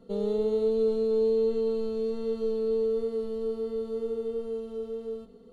After recording 2 soundtracks of a voice (high-pitched and low-pitched), I've selected the interesting part, and applied to it a cross fade out. Then I've mixed the soundtracks together.